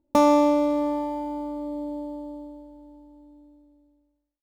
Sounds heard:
acoustic guitar, guitar, plucked string instrument, musical instrument, music